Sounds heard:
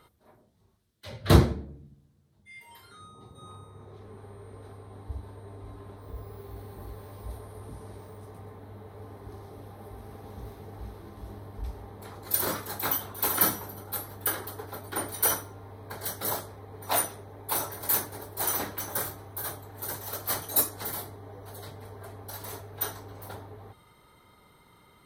cutlery dishes, microwave, phone ringing